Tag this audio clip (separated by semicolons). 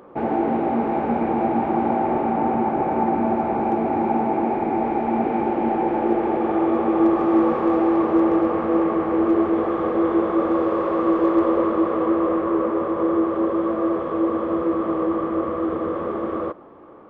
ambient; artificial; digital; divine; dream; dreamy; drone; evolving; experimental; freaky; granular; multisample; organ; pad; reaktor; smooth; soundscape; space; sweet; synth